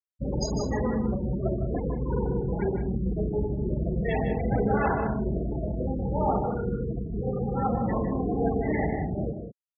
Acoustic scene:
crowded indoor